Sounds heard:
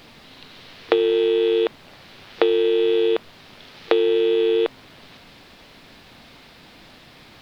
telephone, alarm